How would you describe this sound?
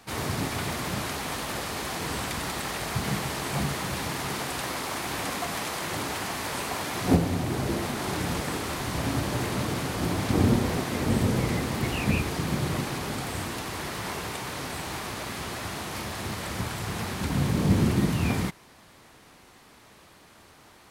Heavy steady Rain with gently rolling thunder in background.
Please check out also my other recordings of thunderstorms and rain: